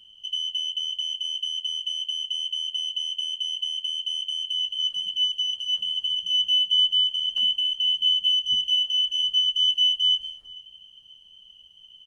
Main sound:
fire alarm